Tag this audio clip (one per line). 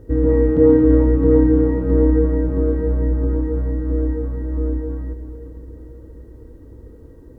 synthesizer
Ambient
Sound-Design
Cinematic
Filtered
Atmosphere
Synth